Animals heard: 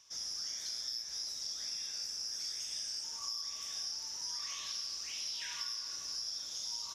Piratic Flycatcher, Screaming Piha, Starred Wood-Quail